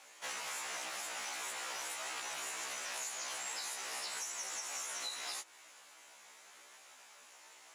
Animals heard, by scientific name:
Pholidoptera aptera